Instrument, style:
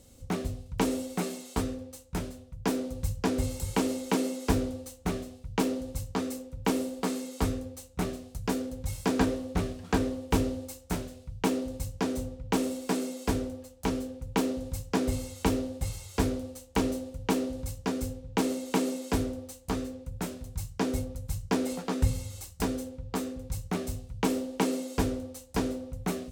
drum kit, neworleans